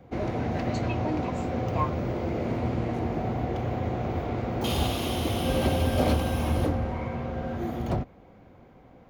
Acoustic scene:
subway